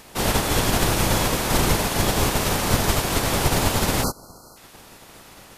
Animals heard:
Blue Jay